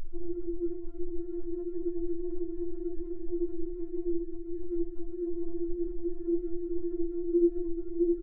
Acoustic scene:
car